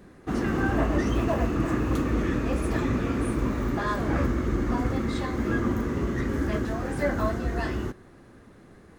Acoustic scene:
subway